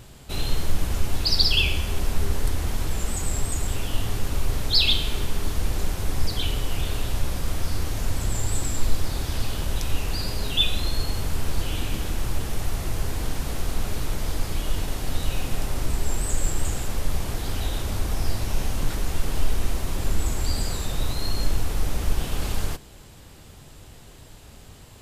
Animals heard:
Bay-breasted Warbler, Blue-headed Vireo, Eastern Wood pewee, Ovenbird, Red-eyed Vireo